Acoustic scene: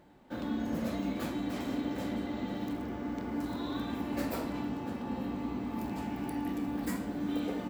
cafe